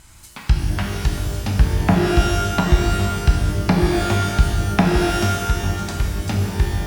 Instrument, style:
drum kit, afrocuban